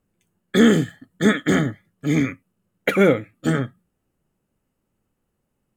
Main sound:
throat clearing